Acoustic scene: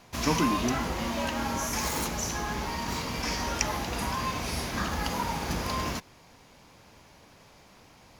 restaurant